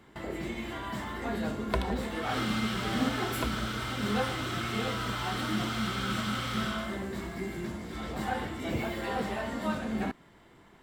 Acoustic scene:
cafe